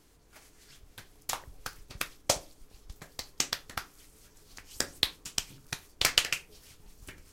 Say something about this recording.
This sound is part of the sound creation that has to be done in the subject Sound Creation Lab in Pompeu Fabra university. It consists on a man havbing a self-massage with aftershave after shaving.